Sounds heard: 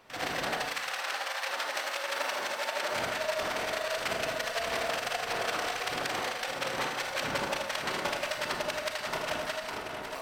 rattle